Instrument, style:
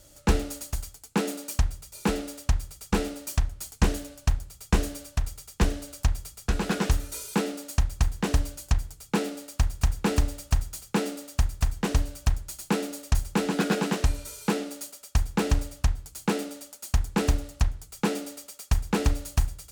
drum kit, rock